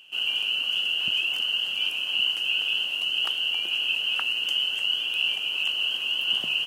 forest ambiance chepachet spring night 1
(1 of 2) Nighttime in rural western Rhode Island, USA, near Chepachet. Early spring. Chorus of various species of frogs, crickets (?). Light rain. In the distance, briefly, calls of some creature of the night: an owl or canine?
rain, springtime, crickets, rural, spring, rhode-island, night, new-england, frogs, forest